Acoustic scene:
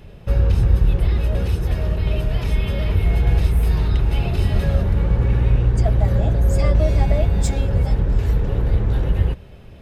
car